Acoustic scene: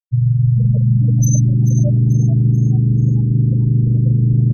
elevator